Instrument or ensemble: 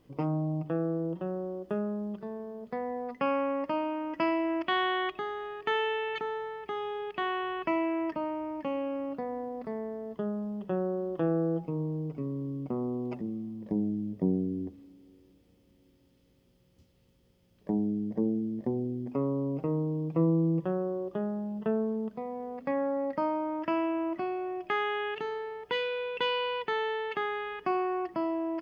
electric guitar